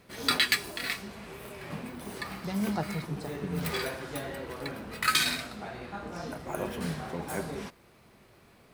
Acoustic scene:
crowded indoor